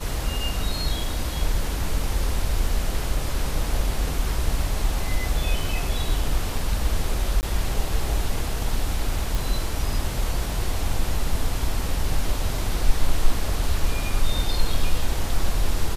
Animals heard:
Hermit Thrush